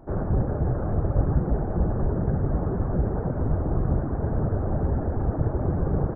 underwater loop1
A watery rumble, made using roughly the same process as ambient_loop2 but with more editing.
water, loop, rumble, underwater, ambient